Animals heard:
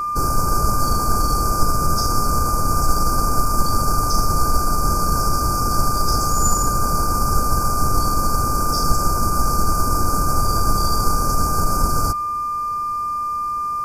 Black-capped Chickadee, Black-throated Blue Warbler, Eastern Wood pewee, Ovenbird, Veery